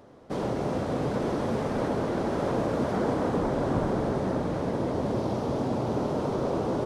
08.Abereiddy-Beach
Recording on a pebble beach in Pembrokshire.
sea, pebble-beach, waves, field-recording